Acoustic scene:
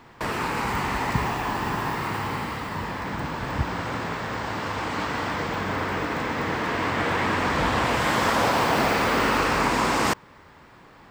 street